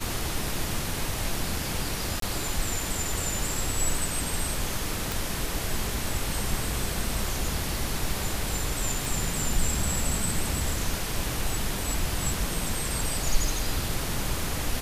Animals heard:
Golden-crowned Kinglet, Yellow-rumped Warbler